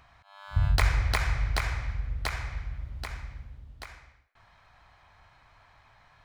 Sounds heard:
clapping, hands